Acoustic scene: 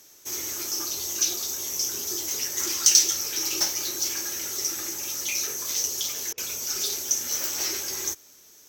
restroom